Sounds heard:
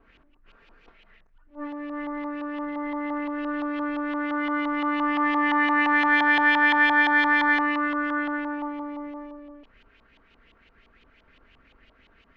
wind instrument and woodwind instrument, musical instrument, music